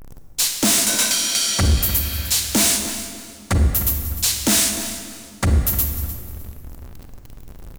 beat125bpm
125, bpm, drumloop, loop, Maschine